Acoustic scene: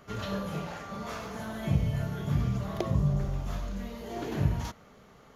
cafe